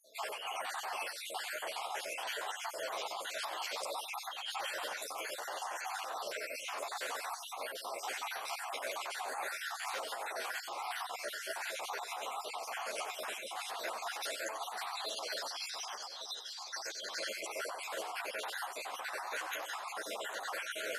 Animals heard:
Ovenbird